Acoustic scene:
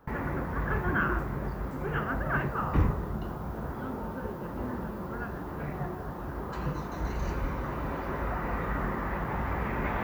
residential area